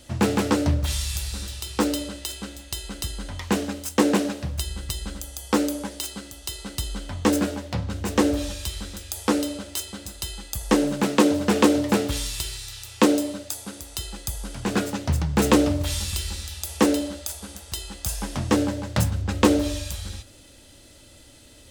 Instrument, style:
drum kit, afrocuban